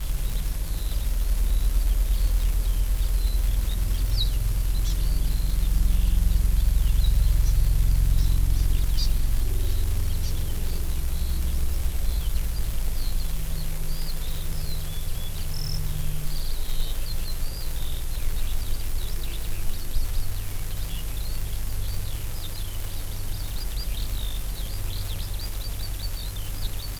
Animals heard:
Eurasian Skylark, Hawaii Amakihi